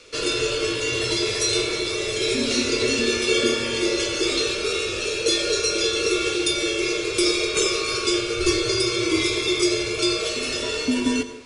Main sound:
cow moo